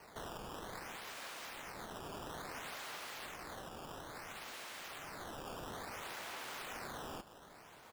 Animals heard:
Blue-headed Vireo, Common Yellowthroat, Ovenbird